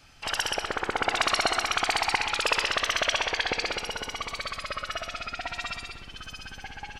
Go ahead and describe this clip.
dimpled stream
Granulation of Robin Hood's Horror Drone followed by arpeggiated triggering using a modulated filter on the Bass Station II
design, expansion, granulation, sound, time